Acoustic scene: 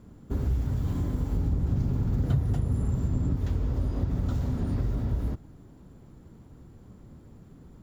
bus